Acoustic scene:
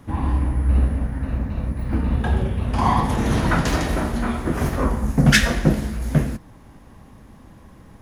elevator